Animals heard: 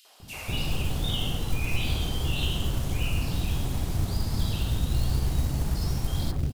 Eastern Wood pewee, Red-eyed Vireo, Scarlet Tanager